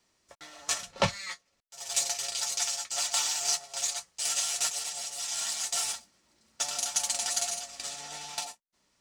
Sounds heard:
insect, wild animals, animal